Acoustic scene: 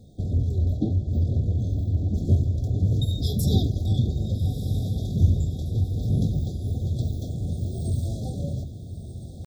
bus